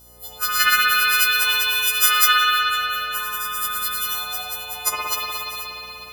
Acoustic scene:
restroom